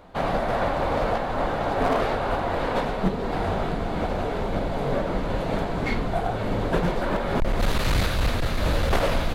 Victoria Line - Journey Ambience 1